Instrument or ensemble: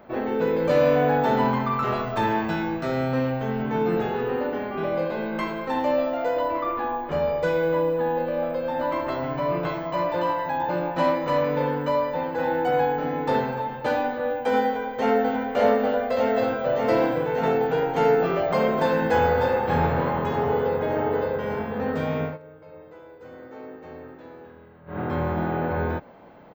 solo piano